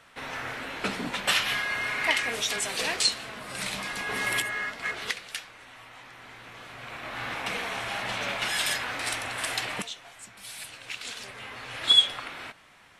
buying purse 191210
19.12.2010: about: 19.50. Shoe shop in M1 commercial center in Poznan on Szwajcarska street. I am buying the purse. The sound event.
beeping, buying, clicking, commercial-center, field-recording, shoe-shop, supermarket, voices